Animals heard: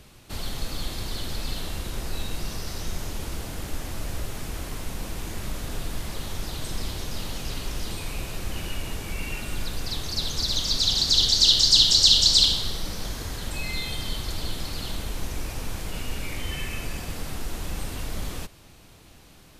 American Robin, Black-throated Blue Warbler, Ovenbird, Wood Thrush